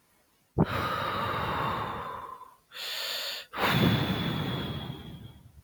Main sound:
sigh